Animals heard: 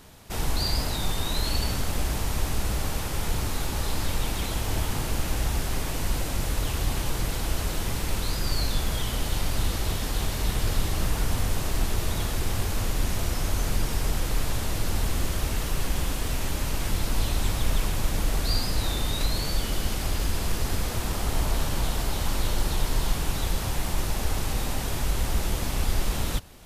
Blue-headed Vireo, Brown Creeper, Eastern Wood pewee, Mourning Warbler, Ovenbird